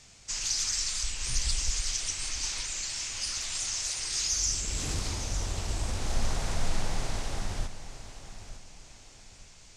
Birds taking of
This is a recording of really big flock of birds, taking a shower on the ground, in my driveway. I decided to see if i was lucky enough to get the sound of them, without disturbing them. I was in luck alright, and i got a real nice sound of their bathing, piping, and later their take-off, as a cat came too close. I would say, there was about 500 - 700 birds, so it gets nice and loud when they fly away.
This was recorded with a TSM PR1 portable digital recorder, with external stereo microphones. Edited in Audacity 1.3.5-beta on ubuntu 8.04.2 linux.
birds, loud, eating, birdbath, take-off, birdflock, birdnoise